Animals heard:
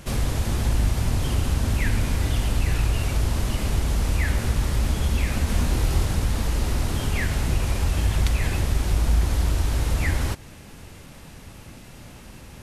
Veery